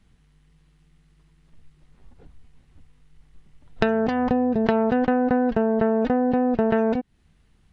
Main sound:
guitar